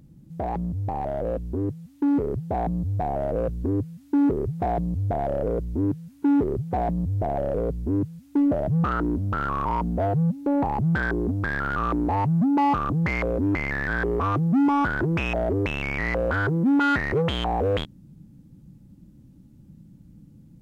DemonSequence VCO SteinerFilter1
Dirty resonant varied sequence of a single VCO pulse tone through a Steiner low pass filter. The sequence is generated by a custom arduino based sequencer which generates pseudo-random control voltages and triggers. It's quite delightful.